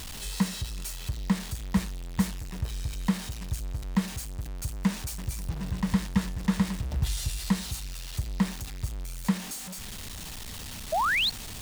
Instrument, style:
drum kit, rock